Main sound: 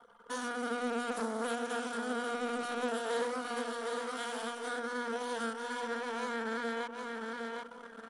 insect buzz